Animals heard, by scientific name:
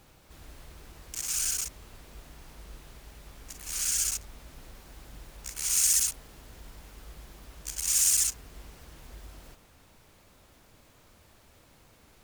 Chorthippus dichrous